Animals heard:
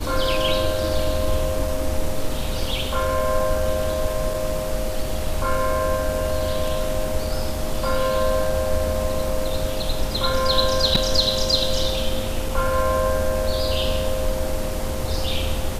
Eastern Wood pewee, Ovenbird, Red-eyed Vireo